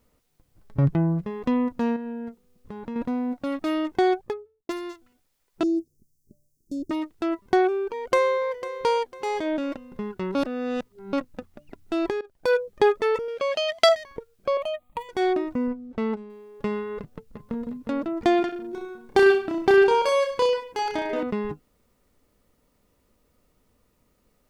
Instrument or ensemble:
acoustic guitar